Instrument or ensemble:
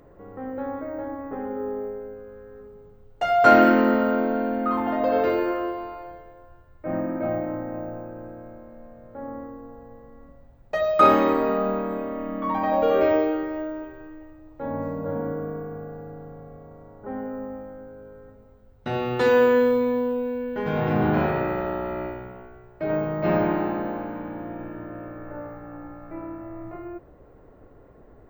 solo piano